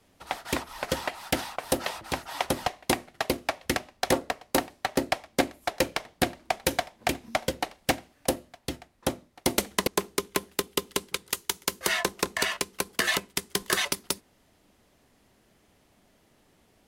Soundscape GWAEtoyIS soundstory001
Genius Hour and radio club students from GEMS World Academy Etoy IS, Switzerland used MySounds from Pacé, in Ille-et-Vilaine students to create this composition.
TCR, Soundscape